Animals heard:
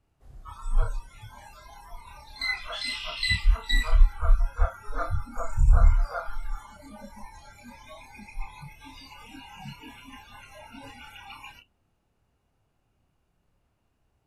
Blue Jay, Canada Goose, Northern Flicker, Red-winged Blackbird